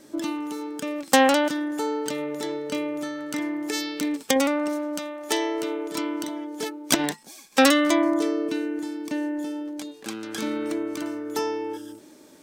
short guitar riff. Ibanez guitar into FEL Microphone Amplifier BMA2, PCM-M10 recorder
thoughtful, coda